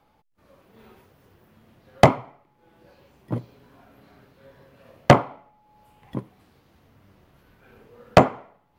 Bowl Put Down On Table
Ceramic bowl hitting table as it's put down.
Can also use as Meat Cleaver hitting wooden chopping board.
Recorded using Hi-Q app by Audiophile on Samsung Galaxy S7